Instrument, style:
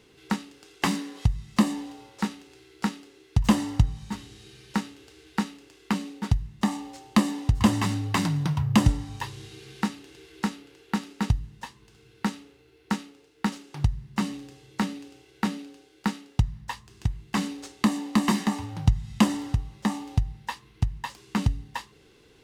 drum kit, rock